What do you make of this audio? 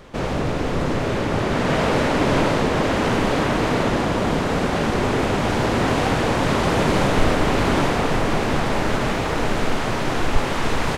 Roaring Ocean
Recorded with two stereo mics. An MS rig consisting of a Sennheiser 416 paired with a MKH-30, with this i recorded a distant atmos. I also had a Rode NT4 for a closer perspective. I synced up the two tracks and mixed using Reaper.